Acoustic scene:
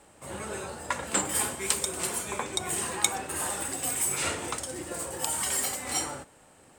restaurant